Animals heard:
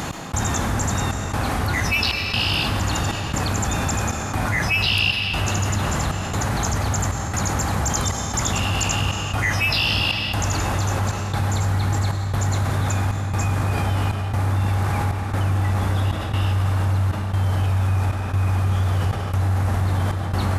Northern Cardinal, Red-winged Blackbird, Tufted Titmouse